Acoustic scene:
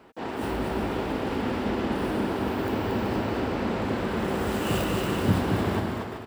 subway station